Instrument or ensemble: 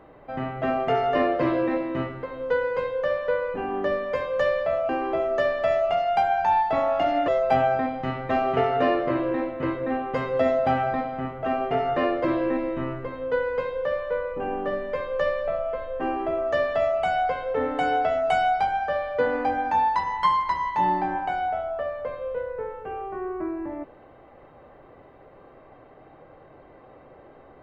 solo piano